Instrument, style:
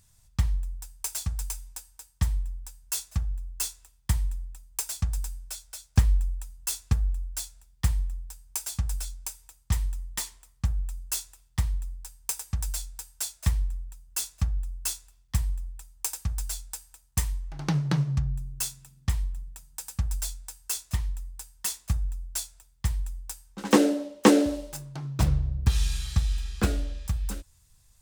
drum kit, reggae